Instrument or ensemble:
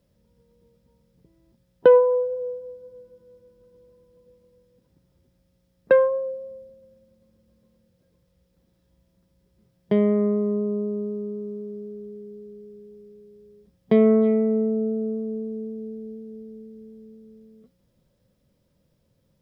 electric guitar